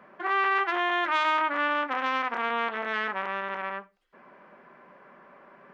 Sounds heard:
trumpet, brass instrument, musical instrument, music